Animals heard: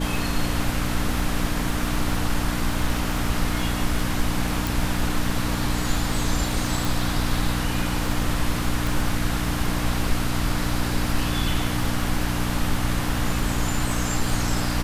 Black-throated Blue Warbler, Blackburnian Warbler, Ovenbird, Wood Thrush